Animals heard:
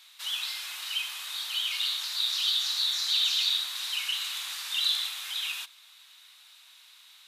Ovenbird, Red-eyed Vireo